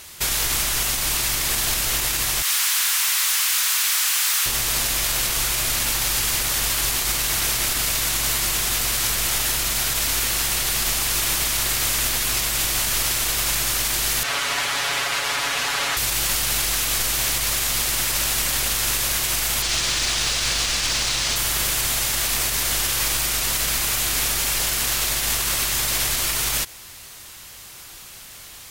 ECU-(A-XX)17+
Engine Starter Iso Synchrone
Engine, Iso, Starter, Synchrone